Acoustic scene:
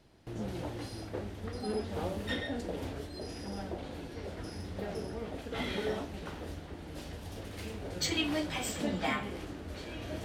subway